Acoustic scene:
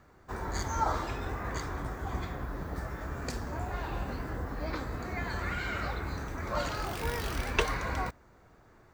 park